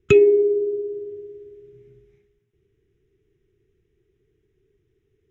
Kalimba (note G# + harmonics)
A cheap kalimba recorded through a condenser mic and a tube pre-amp (lo-cut ~80Hz).
Tuning is way far from perfect.
thumb, kalimba, ethnic, african, instrument, piano, thumb-piano